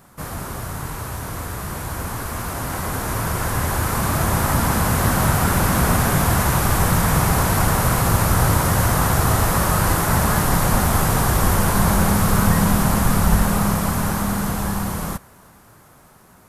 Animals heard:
Canada Goose